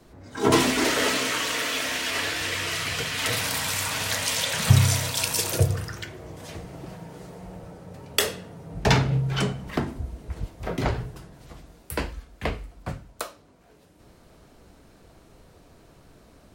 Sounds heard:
door open close, footsteps, light switch, running water, toilet flushing